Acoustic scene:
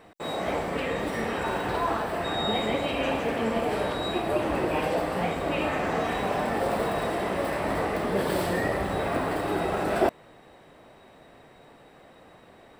subway station